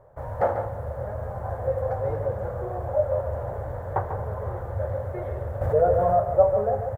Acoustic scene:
restaurant